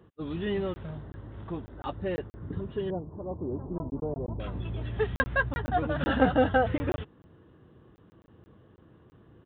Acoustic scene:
car